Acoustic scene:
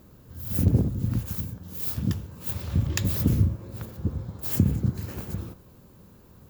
residential area